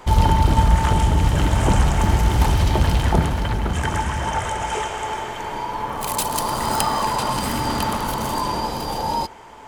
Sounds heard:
wind